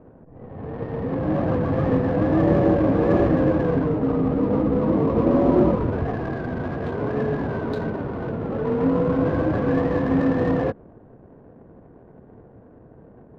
Wind Whistling Window Frame
I recorded the sound of wind whistling in a frame of our window on a windy day.
Window is located on the lodgia (windowed balcony).
Howling-Window-Frame, Weather, Whistling, Wind